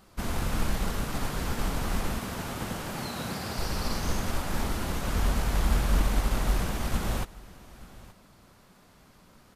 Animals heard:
Black-throated Blue Warbler